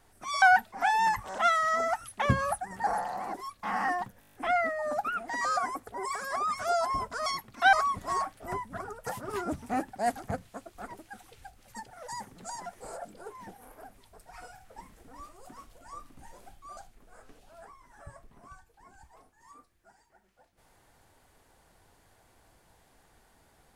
young leonbergs
young dog (leonbergs) just born (H4n)
bark, young